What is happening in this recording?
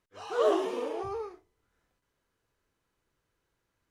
breath group shocked6
a group of people breathing in rapidly, shock-reaction
shocked, breath, air, shock, suspense, tension